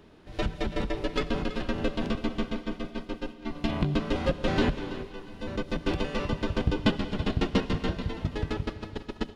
heavily processed electric guitar noises made scraping the strings with a cell phone
noise, guitar, processed